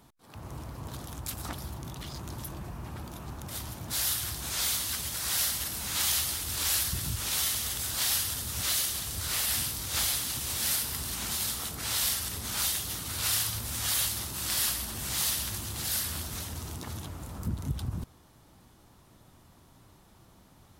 walking through leaves